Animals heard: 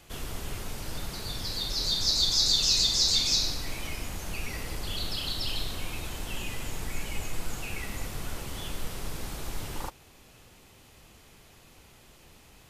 American Robin, Black-and-white Warbler, Brown Creeper, Hairy Woodpecker, Mourning Warbler, Ovenbird